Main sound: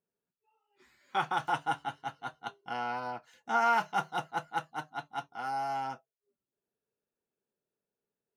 laughter